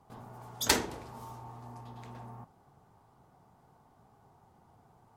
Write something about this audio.
opening a dryer